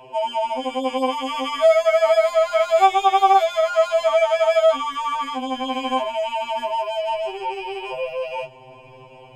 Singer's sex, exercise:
male, scales